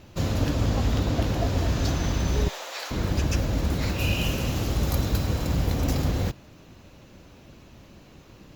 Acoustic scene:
residential area